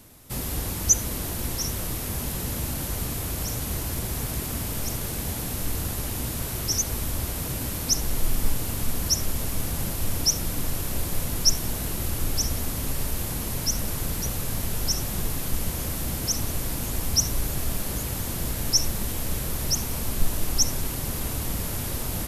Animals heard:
White-crowned Sparrow